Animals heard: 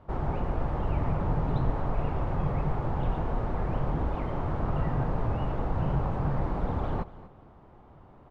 American Robin